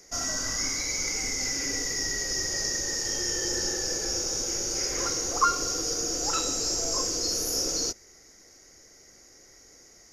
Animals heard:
Buff-breasted Wren, Mealy Parrot, Rufous-fronted Antthrush, unidentified bird